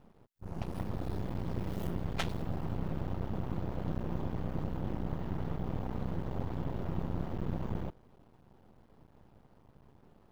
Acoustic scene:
bus